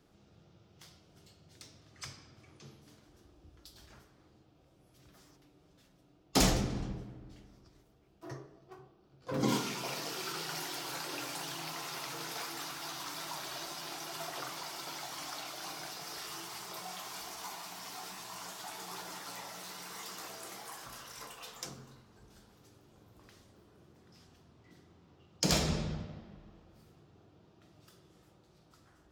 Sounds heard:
door open close, footsteps, toilet flushing